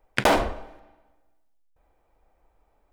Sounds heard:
explosion